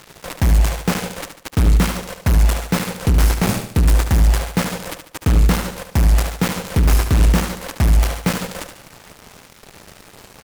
Don't really like this one so much, but maybe you will. Drum loop created by me, Number at end indicates tempo
drum, beat, breakbeat, loop, drumloop